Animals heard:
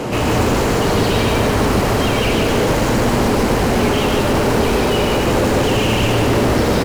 Red-eyed Vireo, Unknown